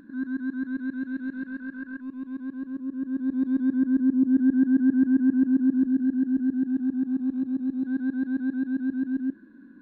Bleepy mellow drone sound with a retro sci-fi scanner feel from a Clavia Nord Modular synth.